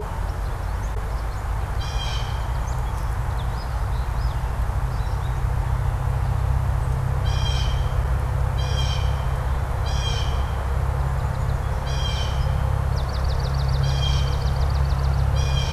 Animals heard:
Blue Jay, Swamp Sparrow